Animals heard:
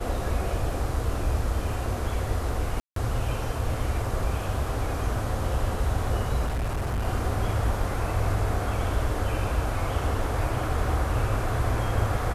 American Robin